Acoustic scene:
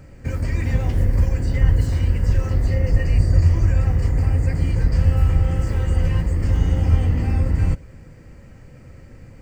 car